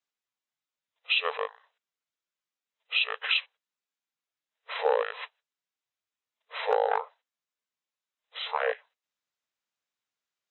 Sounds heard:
speech synthesizer, speech, human voice